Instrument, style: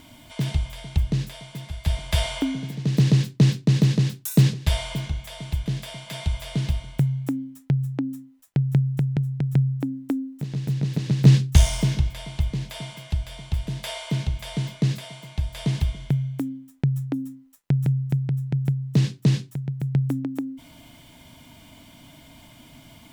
drum kit, afrocuban